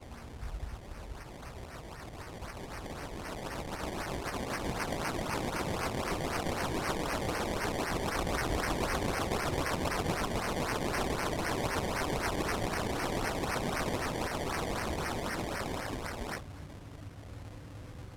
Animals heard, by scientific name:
Neotibicen linnei